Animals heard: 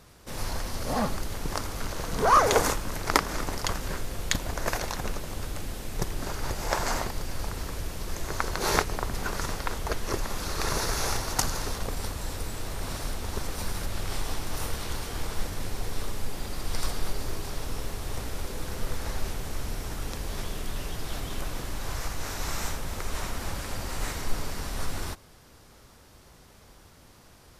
Dark-eyed Junco